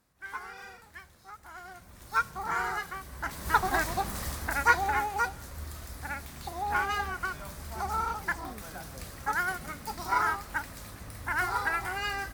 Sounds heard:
fowl, livestock and farm animals and working animals, animal